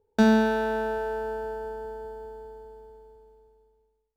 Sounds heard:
acoustic guitar, guitar, plucked string instrument, musical instrument, music